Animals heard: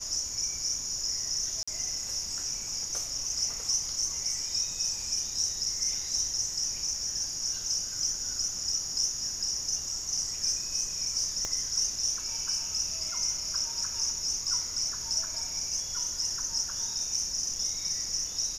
Collared Trogon, Dusky-capped Flycatcher, Hauxwell's Thrush, Plumbeous Pigeon, Thrush-like Wren, Yellow-margined Flycatcher, unidentified bird